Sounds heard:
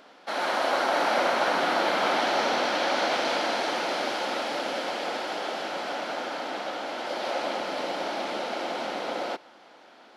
waves and surf, ocean, water